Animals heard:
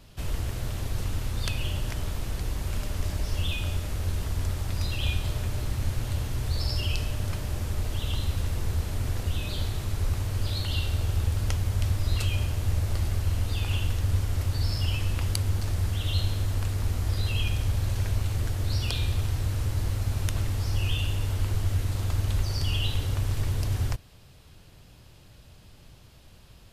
Red-eyed Vireo